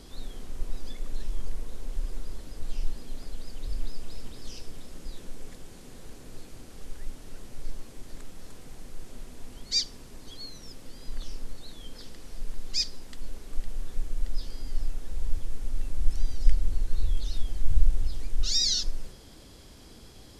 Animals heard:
Hawaii Amakihi